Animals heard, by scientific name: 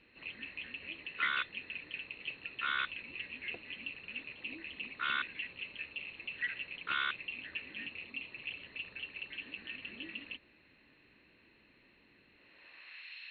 Boana bischoffi, Leptodactylus latrans, Scinax perereca